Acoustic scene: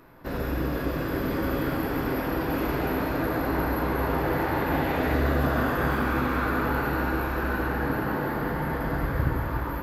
street